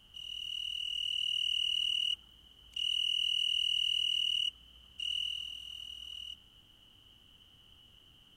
20060706.night.cricket
Recorded a summer night inside Pine forest. First you hear a soft call from an unknown source (right channel), then a distant Nightjar (left), then a single, very close cricket (mind your ears!). Note that the insect calls fade in gradually but end quite abruptly. This goes unnoticed when you hear a chorus of crickets. You can also check that he creates a pattern with two very different calling intensities. Rode NT4 > Shure FP24 > iRiver H120(rockbox)
ambiance, field-recording, forest, nature, night, summer